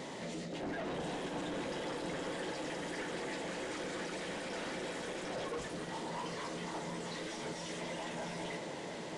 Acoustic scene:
restroom